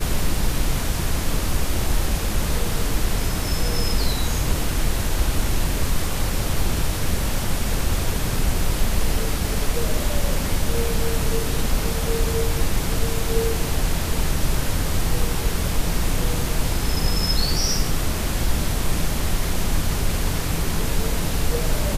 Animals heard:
Black-throated Green Warbler, Mourning Dove